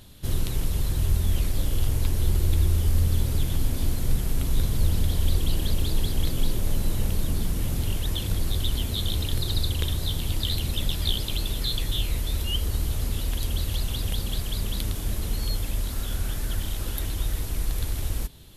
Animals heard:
Erckel's Francolin, Eurasian Skylark, Hawaii Amakihi